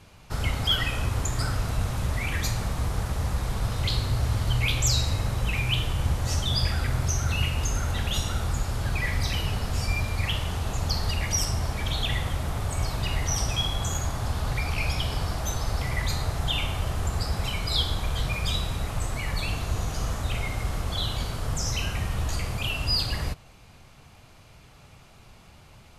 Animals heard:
American Crow, Gray Catbird